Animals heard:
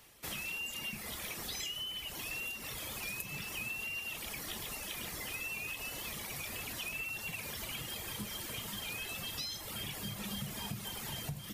Blue-naped Mousebird, Gray-backed Camaroptera